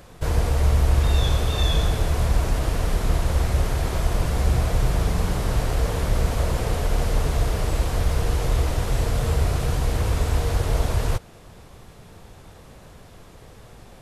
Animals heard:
Blue Jay